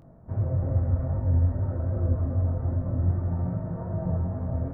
Church Drone
Edited from Orchestral Music.
drone, music, atmosphere